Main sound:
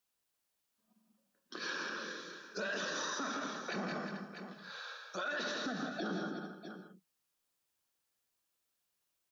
cough